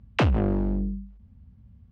I'm not the best at hardcore kick drums mainly looking for feed back, i shall uploads ones i'm happy with
This one is a bit more hardstyle i guess not a massive fan of the genre so you'll probably make better use than me
Recipe
Rob Papen Raw Kick
bass, bassdrum, distorted, distortion, gabber, hard, hardcore, hardstyle, kick, kickdrum